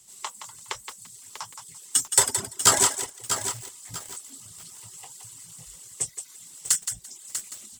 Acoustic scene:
kitchen